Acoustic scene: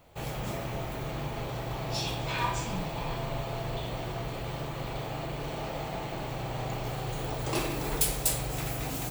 elevator